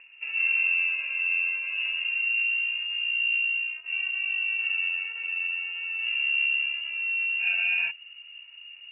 Same Sequence Different Nord Lead settings